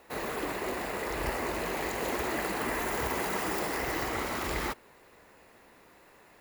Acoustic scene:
park